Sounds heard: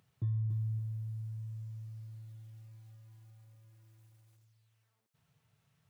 keyboard (musical), musical instrument, music